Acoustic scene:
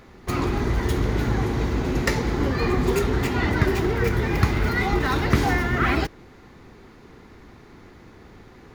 residential area